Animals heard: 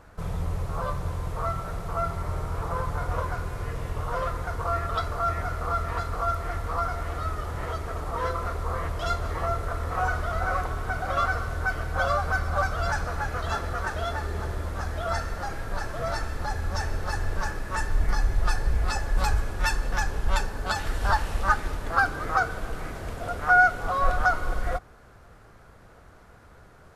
Canada Goose, Mallard